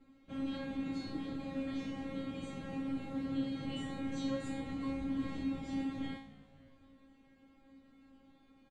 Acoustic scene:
subway